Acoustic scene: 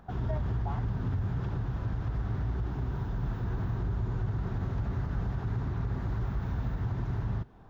car